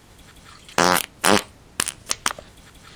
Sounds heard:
fart